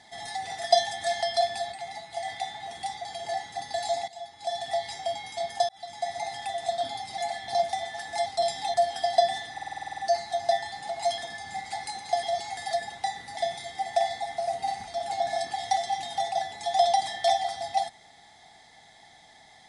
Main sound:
cowbell